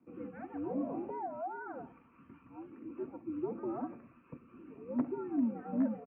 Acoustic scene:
park